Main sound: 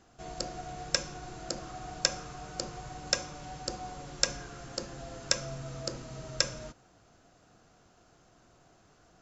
valve